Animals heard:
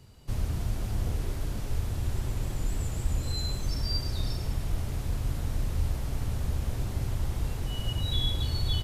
Black-and-white Warbler, Hermit Thrush